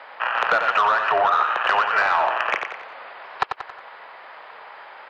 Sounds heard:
speech, human voice